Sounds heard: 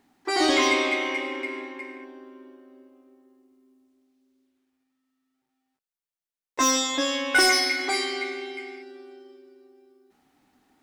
plucked string instrument, musical instrument, music